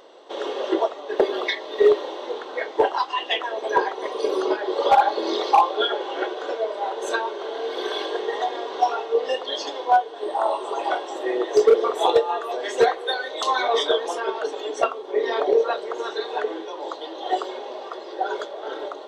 01 Installation Paki
Guys from Pakistan selling beer on the street in Barcelona, they gather and chat around as they also sell fried Samosas
barcelona, beer, catalunya, cerveza, paki, samosa, spain